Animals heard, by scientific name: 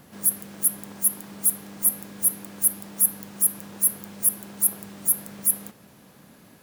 Hexacentrus unicolor